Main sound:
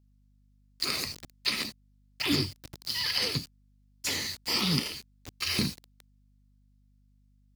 sniff